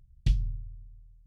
Bass Drum+Evans
custom, wenge, metronome, cymbals, snare, K-Custom, beat, click, drumset, cymbal, hi-hat, crash, ride, turkish, one, drum, shot, bronze, bubinga, one-shot